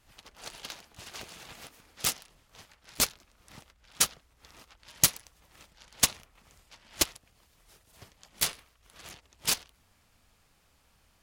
These are various sounds of a large bag of Scrabble pieces.
wood, shaking, bones